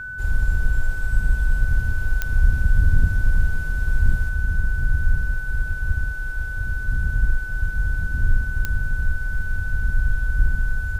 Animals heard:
Golden-crowned Kinglet